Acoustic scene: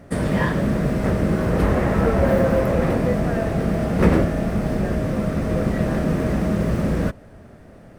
subway